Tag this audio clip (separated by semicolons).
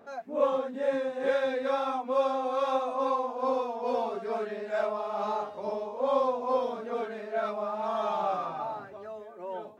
indian; amazon; music; brazil; chant; voice; indio; tribal; tribe; field-recording; native-indian; warrior; ritual; brasil; male-voices; caiapo; tribo; rainforest; kayapo